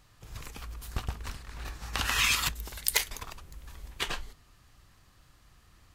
blisterTabletsSeizure Grammidin
Seizure tablets from the blister.
Plastic blister with metal underlay.
Tablet diameter aprox. 15mm.
AB-stereo
metal-underlay, tablet